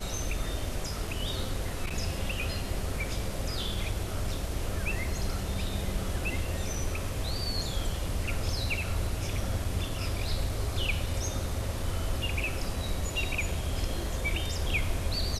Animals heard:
Eastern Wood-Pewee, Gray Catbird